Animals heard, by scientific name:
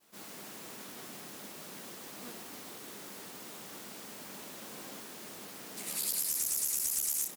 Chorthippus bornhalmi